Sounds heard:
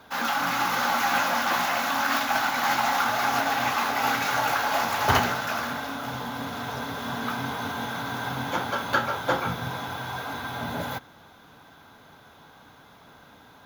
running water, toilet flushing